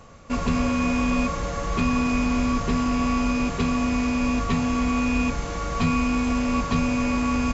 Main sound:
slide rail